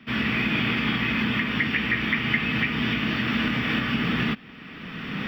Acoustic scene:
park